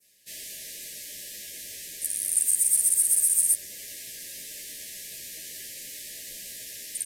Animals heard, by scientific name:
Parnassiana gionica